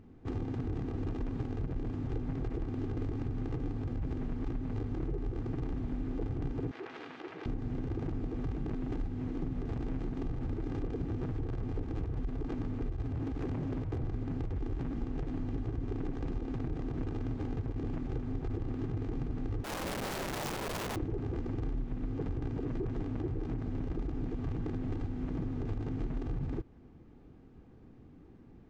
20170421 Noise Hum and Crackles Created with Supercollider
Noise, hum, and crackles, created with programming in SuperCollider. This is created by playing around with Buffer recording and playing back.
hum, crackles, drone, noise